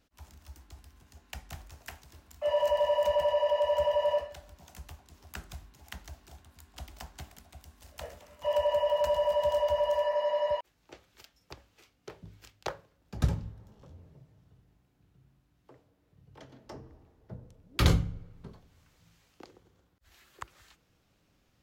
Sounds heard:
bell ringing, door open close, footsteps, keyboard typing